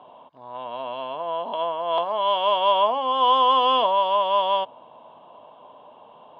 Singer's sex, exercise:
male, arpeggios